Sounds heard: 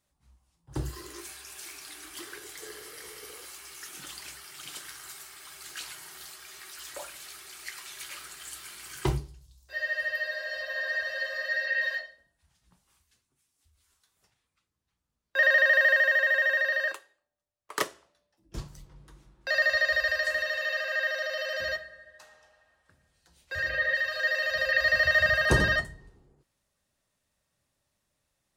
bell ringing, door open close, running water